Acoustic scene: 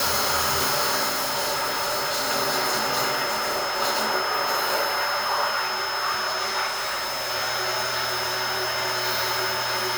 restroom